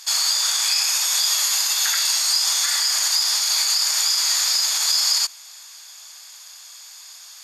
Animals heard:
unidentified bird